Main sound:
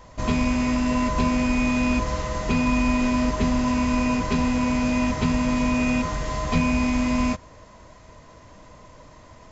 slide rail